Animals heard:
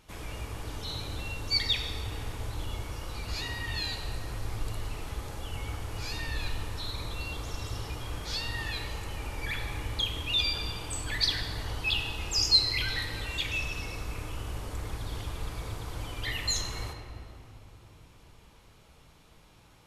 Eastern Towhee, Gray Catbird